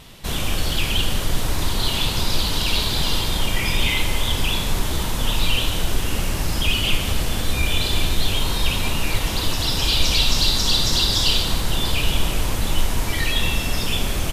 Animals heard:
Ovenbird, Red-eyed Vireo, Veery, Wood Thrush